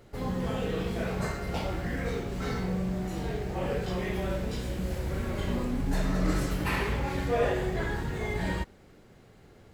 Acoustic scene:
restaurant